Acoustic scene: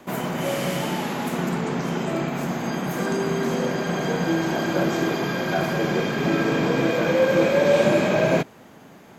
subway station